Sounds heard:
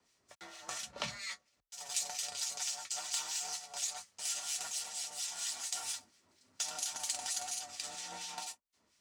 insect, wild animals, animal